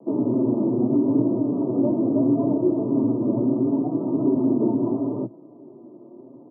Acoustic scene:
subway